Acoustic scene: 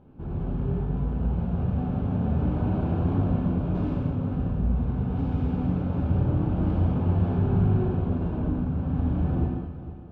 bus